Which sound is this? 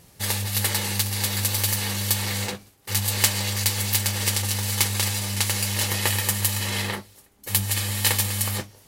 Welding 2 longer bursts
Welding sounds made by welding with the electric current.
Longer bzrsts.
electrode, jump, workshop, welding, weld, electric, spark, noise, work, power, metal, powerup, welder